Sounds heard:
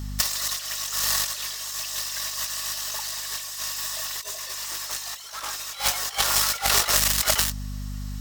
cutlery dishes, running water